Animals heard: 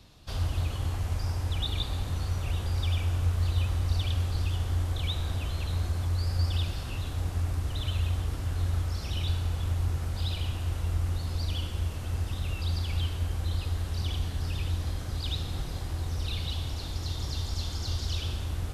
Ovenbird, Red-eyed Vireo